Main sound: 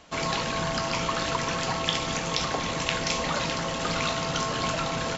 pump